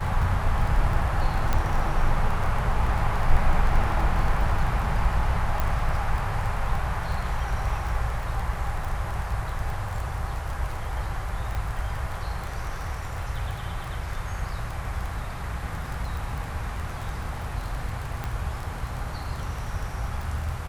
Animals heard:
Eastern Towhee, Gray Catbird, Song Sparrow